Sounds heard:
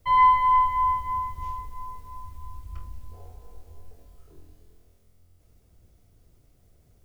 piano, keyboard (musical), musical instrument, music